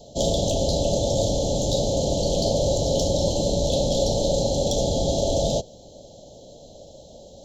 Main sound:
pump